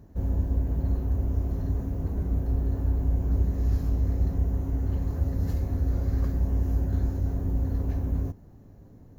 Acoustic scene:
bus